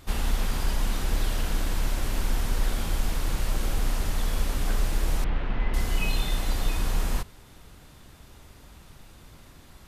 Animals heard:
Hermit Thrush